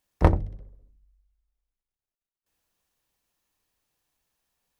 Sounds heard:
knock, door, domestic sounds and home sounds